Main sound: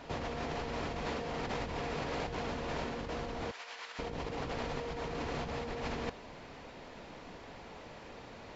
fan